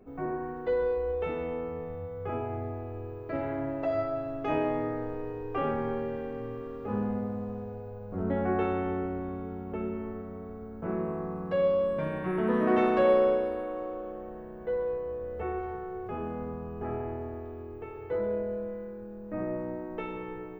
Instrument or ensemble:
solo piano